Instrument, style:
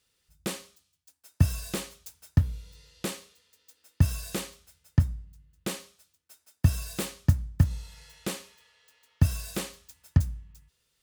drum kit, hiphop